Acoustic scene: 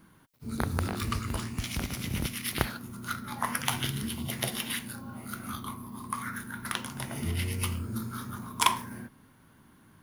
restroom